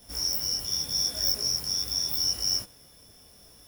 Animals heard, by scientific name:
Eumodicogryllus bordigalensis